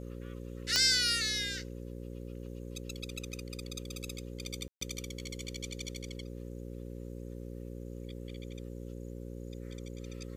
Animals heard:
Hadada Ibis, Long-toed Lapwing